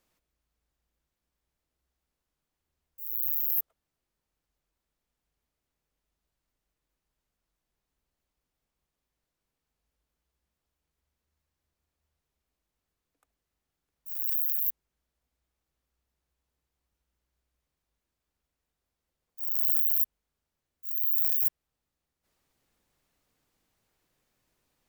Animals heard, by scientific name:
Uromenus elegans